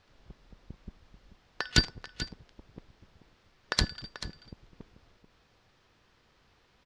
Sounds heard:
fire